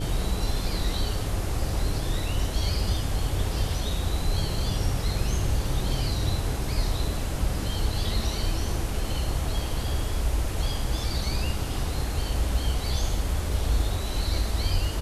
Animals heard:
American Goldfinch